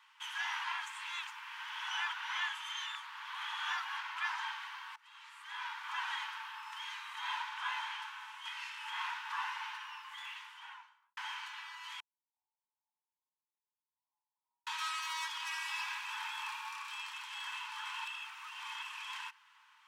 Crowd shouting "sí se puede" in downtown streets, huge reverb off skyscrapers. May Day immigrants rights demonstration in Chicago. Recorded with a mini-DV camcorder with an external Sennheiser MKE 300 directional electret condenser mic. Minimal processing: zero-aligned, normalized to -3.0 dB.
city, crowd, field-recording, human, political, voice